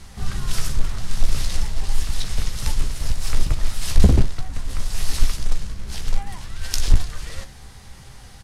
Walk through the pine in Prat of Llobregat. Recorded with a Zoom H1 recorder.